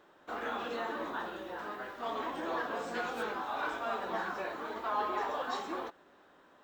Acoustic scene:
crowded indoor